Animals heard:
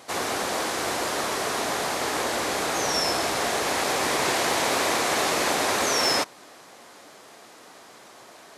Red-winged Blackbird